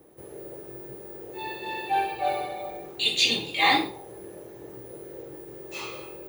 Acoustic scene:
elevator